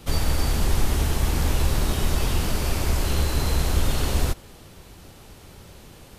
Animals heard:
Black-throated Green Warbler, Winter Wren